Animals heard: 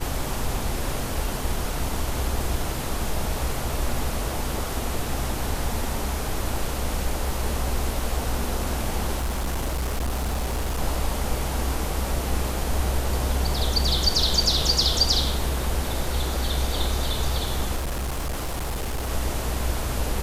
Ovenbird